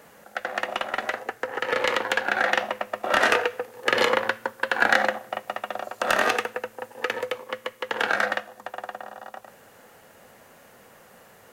A small screw rolling in a wooden drawer